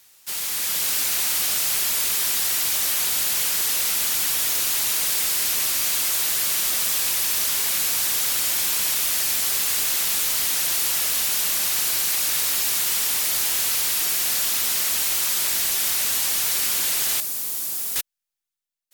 white noise ruido blanco
Just a white noise loop. It is always useful.
blanco, hq, noise, rido, test, white